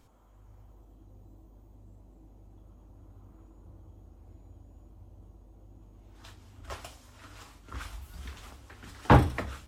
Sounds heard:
footsteps, wardrobe drawer open close